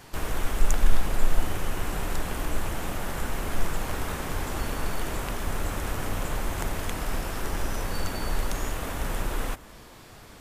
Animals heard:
Black-throated Green Warbler, Purple Finch